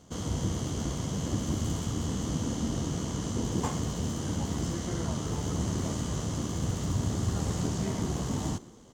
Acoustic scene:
subway